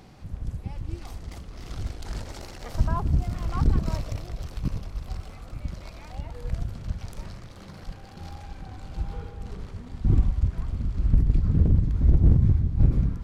Woods Hole Ferry Dock, Sept 5 2010
Workers at the ferry dock, Woods Hole Steamship Authority, Massachusetts. Recorded using a Zoom H2.
dock, exhaust-pipe, Ferry, field-recording, ramp, steamship, winch, Woods-Hole